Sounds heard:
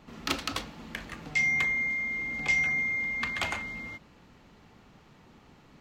keyboard typing, phone ringing